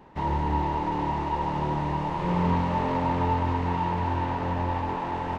Enas (An aural character sketch)
This is a sound design and ambient piece that makes me think of an auditory sketch of a person realizing that they are insane.
ambient, distant, dreamlike, eerie, Halloween, haunted, horror, spooky, strange, uneasy